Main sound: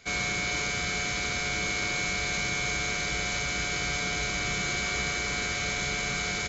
pump